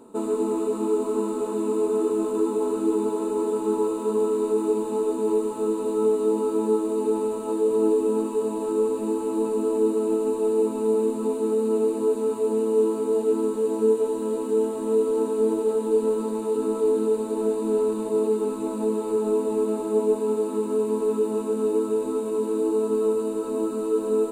Drone Normal
A Paul Stretched Version of the choral drone.
These are recordings of a small female choir group I recorded for a college film back in 2012. I uploaded the cleanest takes I got, room noise is there but isn't terrible.
effects, Singing, Chorus, Vocal, PaulStretch